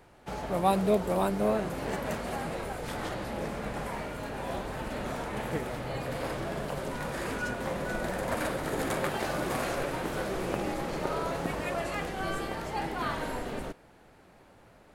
High Street of Gandia (Valencia, Spain)
Soundscape recording made from the Gandia high street (Valencia, Spain) in the afternoon. There is a constant change with the moving sounds of people who walk and talk around.
Recorded with Zoom H4n about 19h00 on 12-11-2014
walking, children, people, street, stores